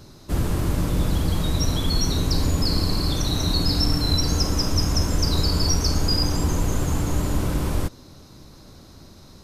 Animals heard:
Winter Wren